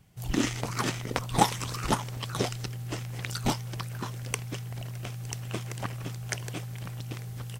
eating chips
The sound of eating crunchy corn chips. Some lip smacking and chewing with mouth open. Cheap microphone hooked up to a DELL and an Audigy sound card